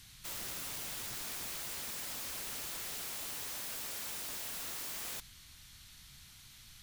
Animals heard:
Ovenbird